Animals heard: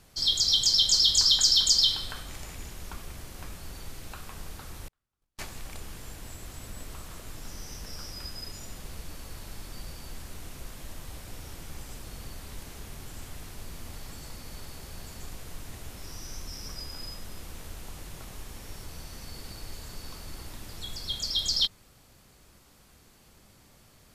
Black-throated Green Warbler, Broad-winged Hawk, Dark-eyed Junco, Golden-crowned Kinglet, Hairy Woodpecker, Ovenbird